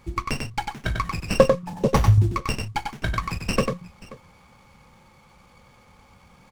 Squirly Perc 110
gloopy blippy bloopy percussion loop. Number at end indicates tempo
percussion, loop, electronic, drumloop